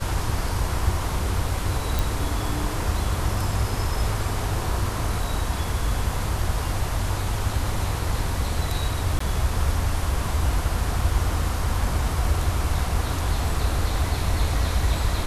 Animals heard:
Black-capped Chickadee